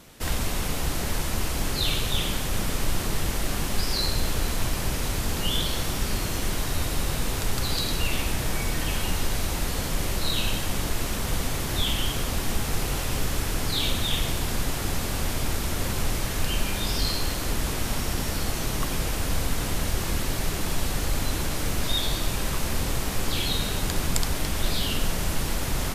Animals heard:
Black-throated Green Warbler, Blue-headed Vireo, Hermit Thrush